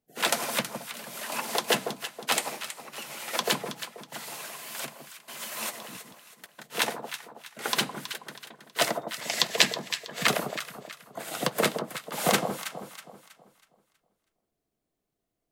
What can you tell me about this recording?
PS3 Disc Tray
Recoring of opening and closing playstation 3 disc tray
recording, Playstation, drums, zoom, Tray, sony, PS3, Disc, h5, opening, closing